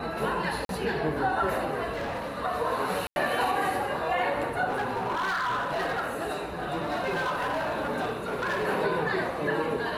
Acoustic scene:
cafe